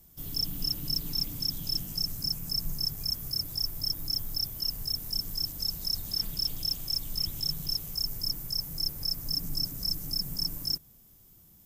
Hilly Fields Park, London, UK